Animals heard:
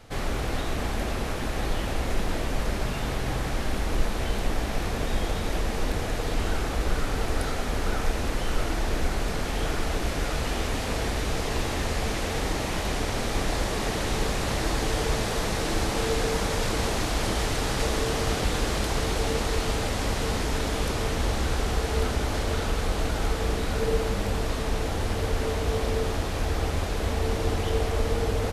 American Crow, Red-eyed Vireo